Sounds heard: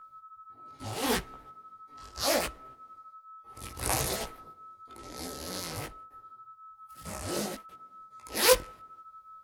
zipper (clothing), domestic sounds and home sounds